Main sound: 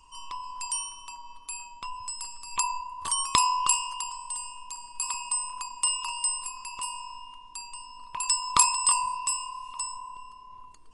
cowbell